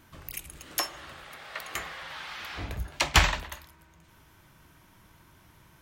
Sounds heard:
door open close, keychain